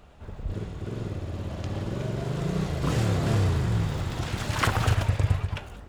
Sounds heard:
engine starting, motorcycle, engine, motor vehicle (road), vehicle